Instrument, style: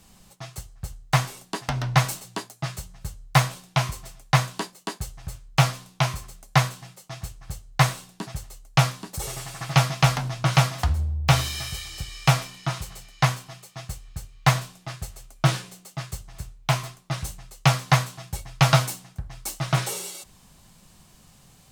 drum kit, latin